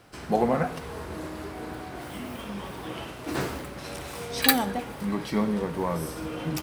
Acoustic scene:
restaurant